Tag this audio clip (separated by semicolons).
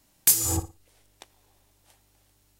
amen; breakbeat; breakcore; breaks; dragon; dungeons; idm; medieval; medievally; rough